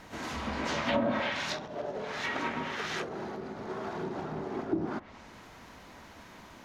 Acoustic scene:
restroom